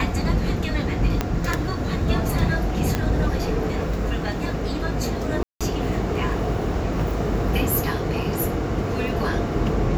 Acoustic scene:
subway